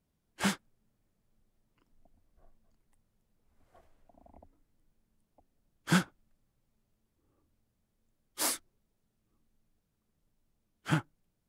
Gasps Male Quick
Various quick male gasps. Recorded with a Sennheiser ME-66 into a Sound Devices MixPre-D into a Tascam DR-40.
Male, Gasps, Gasp, Quick-Gasp